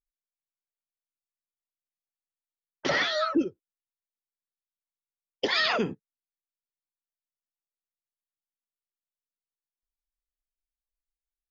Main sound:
cough